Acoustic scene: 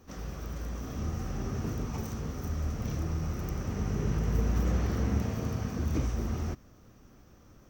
bus